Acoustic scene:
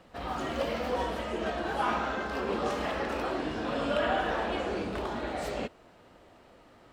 crowded indoor